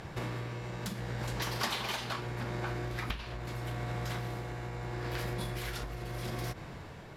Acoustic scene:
kitchen